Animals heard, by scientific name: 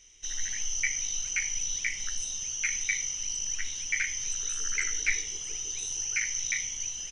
Leptodactylus fuscus, Pithecopus azureus